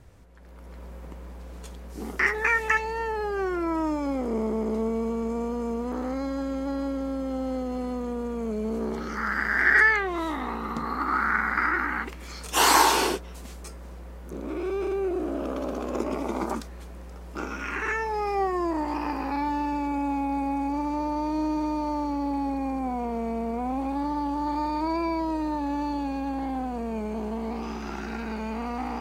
Funny Cat Always Grumpy Kitty
Over 4 minutes of continuous angry cat sounds, including growling, hissing, and a couple of snorts. Our cat is being handled very gently by my daughter, and as predicted, she expresses her displeasure with sitting on top of my daughter's lap - even when being rubbed.
If you use the sound, please be so kind as to send me a link of how it was used. I would love to see it.